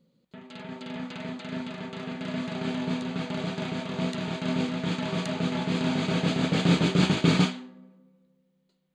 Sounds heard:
snare drum, drum, percussion, musical instrument, music